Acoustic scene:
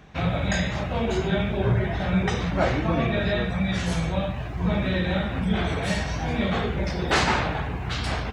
restaurant